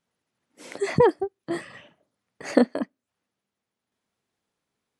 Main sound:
laughter